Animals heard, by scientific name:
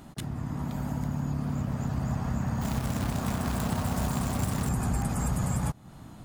Microcentrum rhombifolium